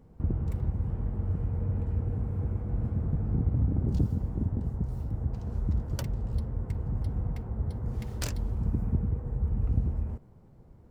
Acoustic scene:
car